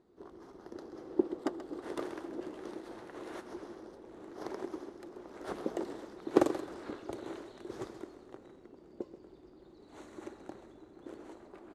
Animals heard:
Winter Wren